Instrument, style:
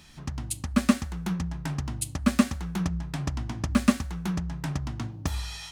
drum kit, rock